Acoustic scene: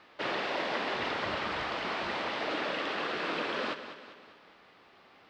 park